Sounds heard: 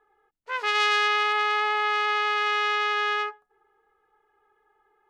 trumpet, brass instrument, musical instrument, music